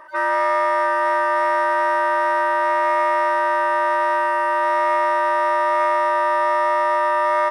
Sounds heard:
wind instrument and woodwind instrument, musical instrument, music